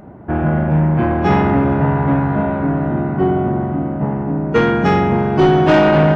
F Sharp Pentatonic Improv 05
Deep, even rumbling, soulful, Celtic sound, keys
pentatonic, celtic, instrumental, keys, soulful, deep, improvised, piano, f-sharp